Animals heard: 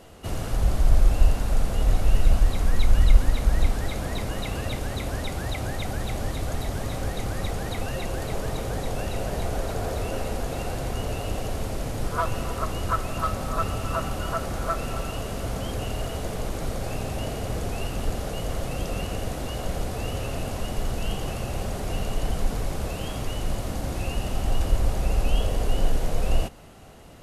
Canada Goose, Northern Cardinal